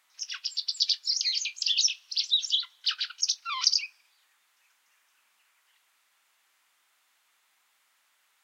A stereo field-recording of a Pied Wagtail (Motacilla alba).Edited for traffic noise. Rode NT-4 > FEL battery pre-amp > Zoom H2 line in.
bird, field-recording, motacilla-alba, pied-wagtail, stereo, xy